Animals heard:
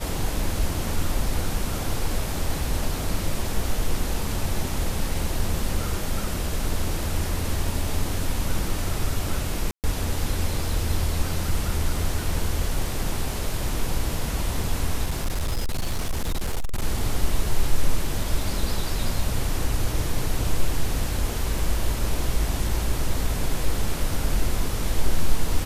American Crow, Black-throated Green Warbler, Yellow-rumped Warbler